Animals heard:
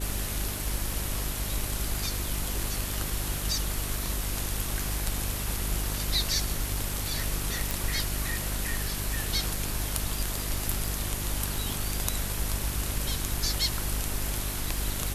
Erckel's Francolin, Hawaii Amakihi